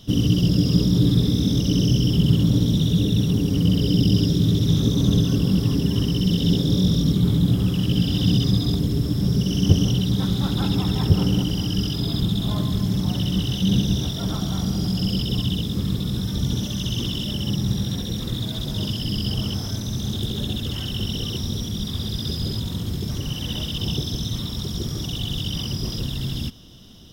Fryers Forest New Years Eve 2015
Recorded in Fryers Forest in country Victoria, Australia. I placed a my mics on the end of a jetty facing across the small "lake" towards a house where we had our new year's eve celebrations. It was a small gathering of around a dozen people, there was no countdown, in fact midnight crept up on us! In the far distance you can hear fireworks in Castlemaine a small town about 15 km away.
Recorded with and MS setup using a Sennheiser 416 and a Sennheiser MKH 30 into my Zoom H4n